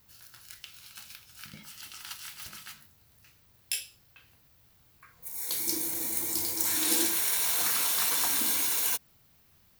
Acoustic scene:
restroom